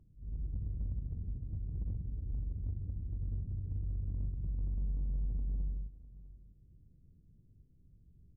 Not actually a rocket taking off. It's a recording of a fan with some effects applied.